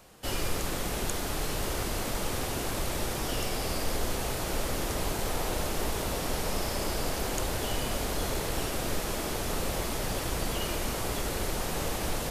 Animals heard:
American Robin, Orange-crowned Warbler